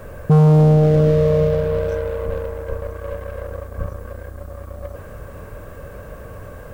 my mini guitar aria pepe